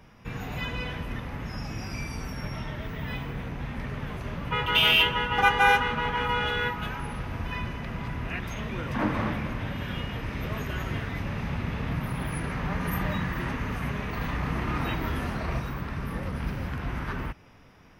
New York City Filmset
Recorded 2006 in New York City on a film set of the movie "i am legend".
New-York, City, Traffic, Street, Film